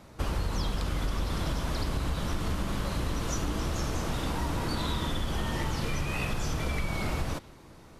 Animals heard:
Streak-headed Woodcreeper